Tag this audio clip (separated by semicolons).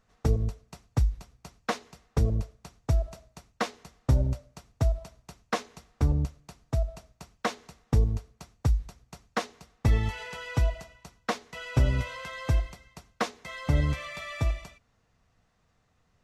game; gamedev; gamedeveloping; games; gaming; indiedev; indiegamedev; loop; music; music-loop; Philosophical; Puzzle; sfx; Thoughtful; video-game; videogame; videogames